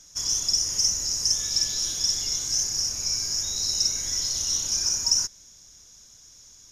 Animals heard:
Cinereous Tinamou, Dusky-capped Greenlet, Fasciated Antshrike, Piratic Flycatcher, Thrush-like Wren